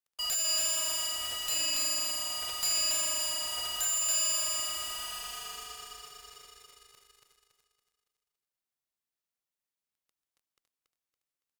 A regency clock (made by R Restall, Croydon) chimes 6 times. High pitched.